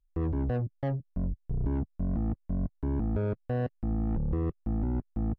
bass made with synthesyser